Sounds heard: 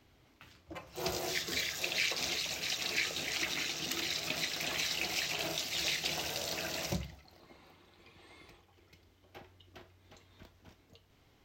footsteps, running water